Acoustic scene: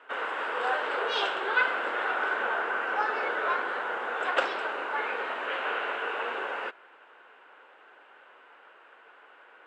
residential area